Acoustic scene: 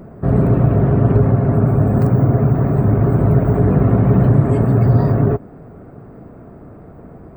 car